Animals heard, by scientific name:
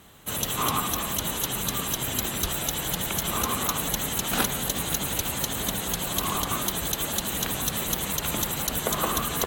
Chorthippus apricarius